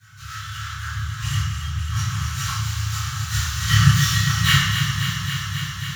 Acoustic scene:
kitchen